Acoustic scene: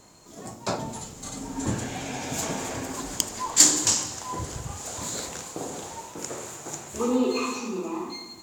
elevator